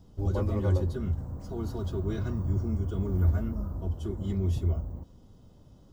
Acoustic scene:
car